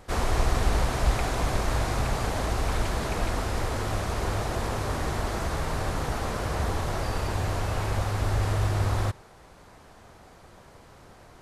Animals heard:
Red-winged Blackbird, unidentified bird